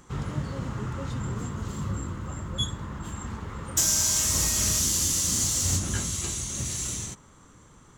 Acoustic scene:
bus